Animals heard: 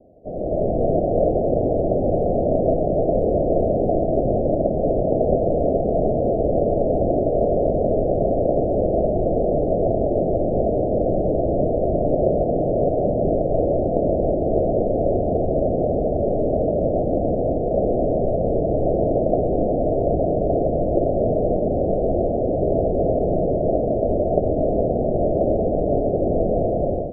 Black-and-white Warbler, Black-throated Blue Warbler, Blackburnian Warbler, Common Raven, Ovenbird, Red-eyed Vireo, Scarlet Tanager